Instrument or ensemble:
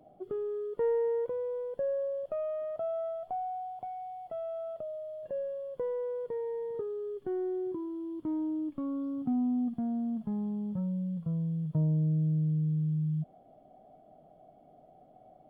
electric guitar